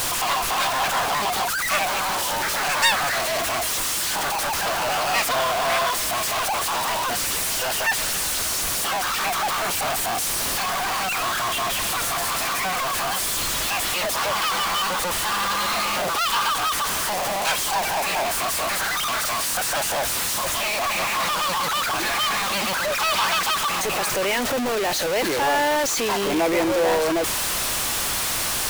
Graznido de Ocas, pastor en la pradera de El Egido.
Geese honking, gooseherd in the meadow of El egido
Grabado/recorded 30/10/14
ZOOM H2 + SENNHEISER MKE 400